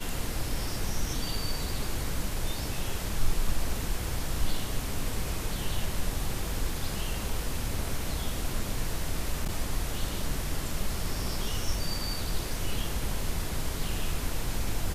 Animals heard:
Black-throated Green Warbler, Red-eyed Vireo